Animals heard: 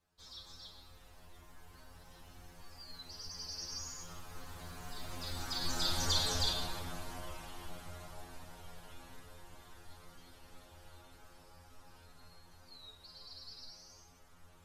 Black-throated Blue Warbler, Black-throated Green Warbler, Blackburnian Warbler, Ovenbird, Red-eyed Vireo